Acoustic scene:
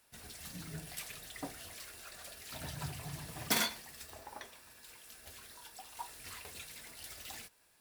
kitchen